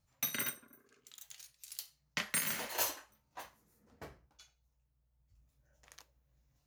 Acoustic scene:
kitchen